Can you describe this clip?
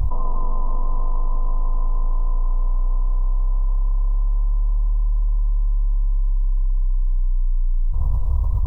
Scene 4 Take 1
It'sa very-a Nice-a. Background FX.